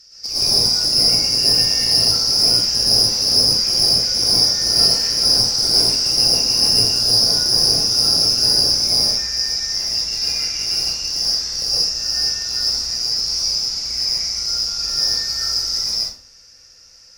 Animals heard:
Amazonian Motmot, Hauxwell's Thrush, Little Tinamou, Screaming Piha, White-throated Toucan, unidentified bird